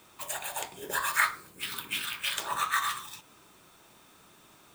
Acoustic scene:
restroom